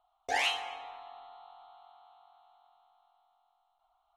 Sound made for jumpscare scenes in games, movies.
Made with Musescore